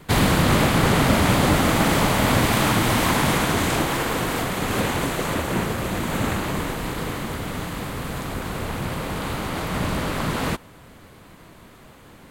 porto 19-05-14 quiet to moderate waves on rock beach close recording
Quiet day, close recording of the breaking waves.
waves, walking, rock, sand-beach, vilanova-de-gaia, beach, breaking, Oporto, wave, atlantic, ocean, Duero, sounscape, surf, Douro, soundman, binaural, sea, cavern, Porto